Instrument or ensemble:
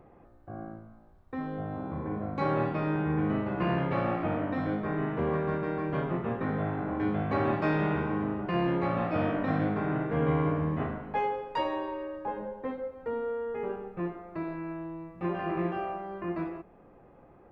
solo piano